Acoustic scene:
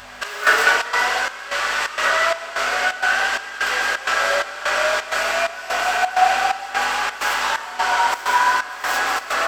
subway